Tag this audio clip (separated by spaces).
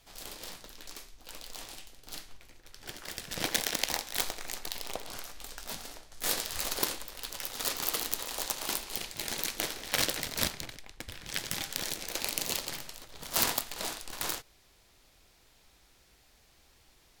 Head-related Fx Domestic-sounds Binaural